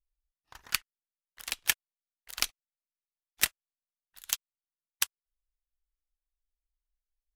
Tokyo Marui Hi-Capa 5.1 Pistol Handling
(Plastic Slide & Grip)
Mag Insert - Slide Rack - Slide Rack Slow - Hammer Cock - Dry Fire
I'll be recording a more extensive collection with multiple variants of each action soon.